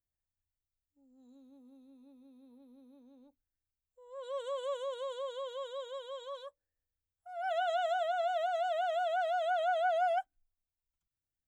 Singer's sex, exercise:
female, long tones